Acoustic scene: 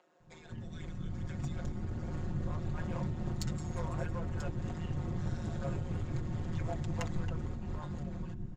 car